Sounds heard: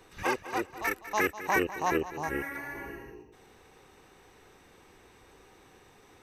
laughter, human voice